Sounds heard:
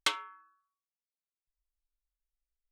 snare drum, drum, percussion, musical instrument, music